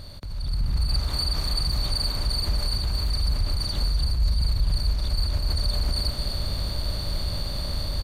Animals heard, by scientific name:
Gryllus campestris